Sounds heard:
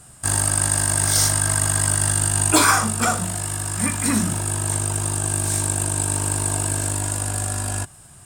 coffee machine, microwave